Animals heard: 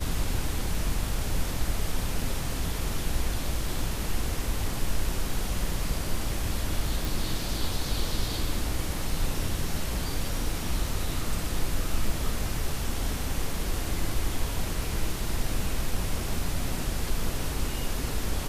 Ovenbird